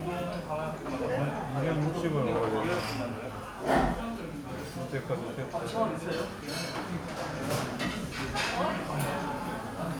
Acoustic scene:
restaurant